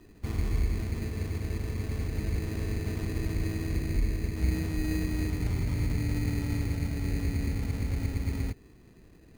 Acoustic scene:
car